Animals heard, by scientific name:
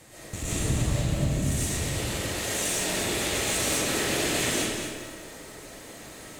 Aleeta curvicosta